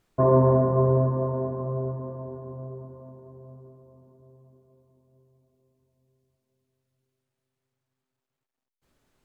SynthClass+VocoClear+RevbChatedral
FL, classic, electronic, fx, loop, studio, synth